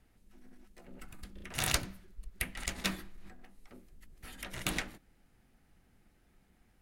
locking door
Locking of a door in my own house. It's an wooden door with a an old key. Recorded with zoom.
key, lock